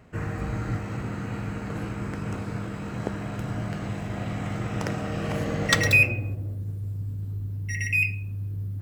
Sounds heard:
microwave